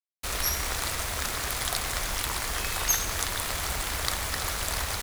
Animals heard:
Hairy Woodpecker